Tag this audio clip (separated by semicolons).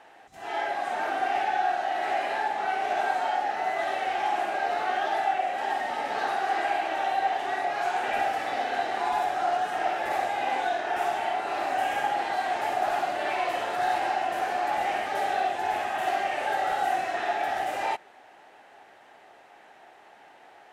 angry; riot; crowd; noisy; Prison; loud; people; rowdy